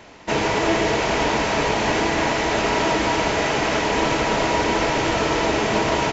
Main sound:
fan